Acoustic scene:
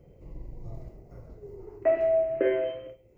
elevator